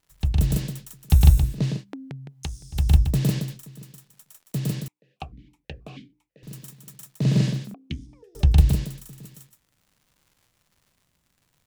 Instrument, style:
drum kit, rock